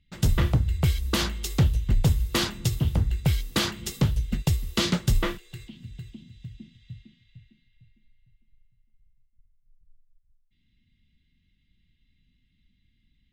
Heres a quality Fat "Street" beat ready for use in a aggressive Hip-Hop or Big-beat production.
Long sample containing subtle variations and a ending tail fx.
Lots of bass and sub in the kick, designed to bang hard in a car system.
PS:Would appreciate a link to interesting finished productions using it!